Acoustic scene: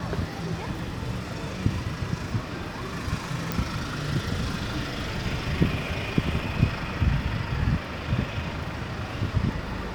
street